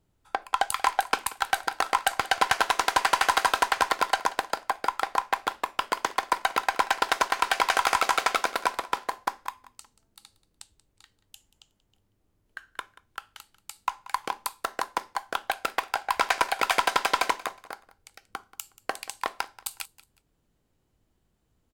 percussive sound of a Chinese small tom
tom, chines, small